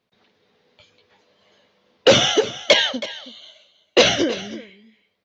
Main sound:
cough